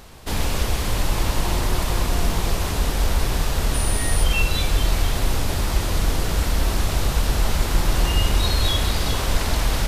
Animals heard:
Hermit Thrush